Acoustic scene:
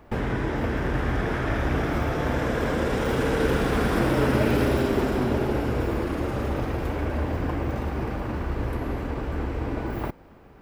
street